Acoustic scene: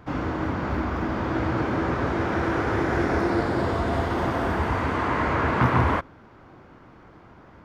street